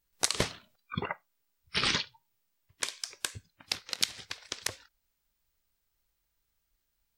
among us kill homemade with water bottle
This is my attempt at among us kill sfx (homemade with water bottle).
imposter, kill, among-us, impostor